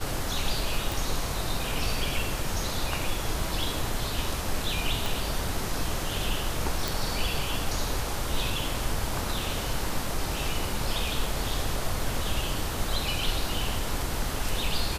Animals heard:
Red-eyed Vireo